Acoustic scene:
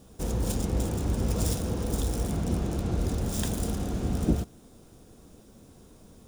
subway